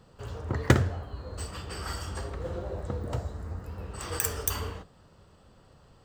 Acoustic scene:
restaurant